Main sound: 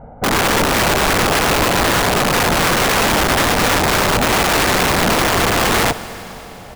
fan